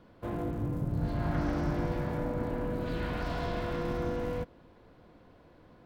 Phased Harmonics, background noise
Lots of background noise giving way to swirling mid-tones drowned in reverb. These fade into noise again at the conclusion. This sound was generated by heavily processing various Pandora PX-5 effects when played through an Epiphone Les Paul Custom and recorded directly into an Audigy 2ZS.
noise, phasing